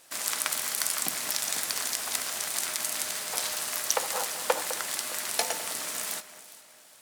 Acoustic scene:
kitchen